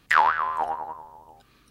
jaw harp6
Jaw harp sound
Recorded using an SM58, Tascam US-1641 and Logic Pro